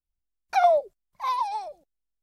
Making squeaky noise with my throat. Recorded on (stationary) MiniDisk. Microphone: Dynamic Ramsa WM-V001E. No Reverb.